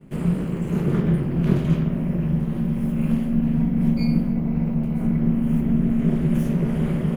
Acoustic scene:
elevator